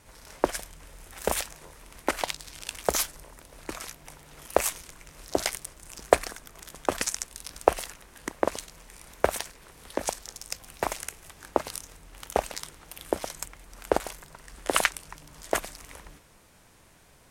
Askeleet kadulla, mukulakivet / Footsteps, sedate, a man walking on cobblestones, a close sound
Mies kävelee rauhallisesti kadulla mukulakivillä, pysähdys. Sora kuuluu. Lähiääni.
Paikka/Place: Suomi / Finland / Lohja
Aika/Date: 14.11.1984
Askeleet, Cobblestone, Field-Recording, Finland, Finnish-Broadcasting-Company, Footsteps, Katu, Mukulakivi, Mukulakivikatu, Soundfx, Steps, Street, Suomi, Tehosteet, Walk, Yle, Yleisradio